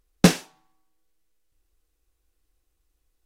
full 14" snare drum - double miked compressed and limited! Massive!!
snare3, heavy